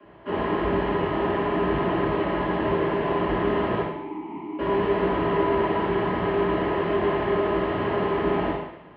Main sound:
fan